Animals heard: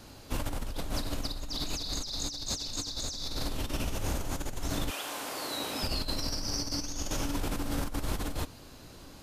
Black-throated Blue Warbler, Northern Parula, Ovenbird, Red-eyed Vireo